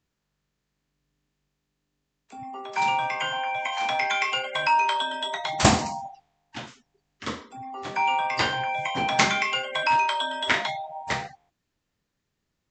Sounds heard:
door open close, footsteps, phone ringing